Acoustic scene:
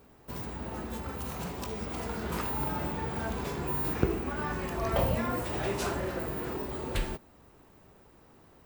cafe